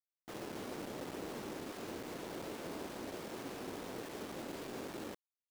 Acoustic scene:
elevator